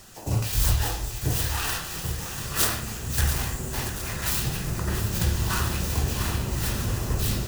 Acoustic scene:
elevator